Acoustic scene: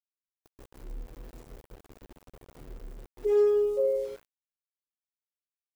elevator